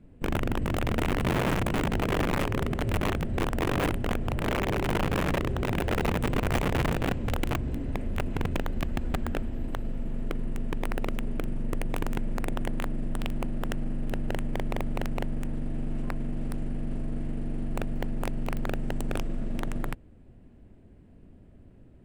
Trackless Trolley
Recording inside the trolleybus during its movement.The recording was made on a smartphone Xiaomi Mi 10t Pro.
electric, transport, trolleybus, urban